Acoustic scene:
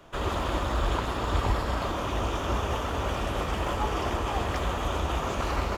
park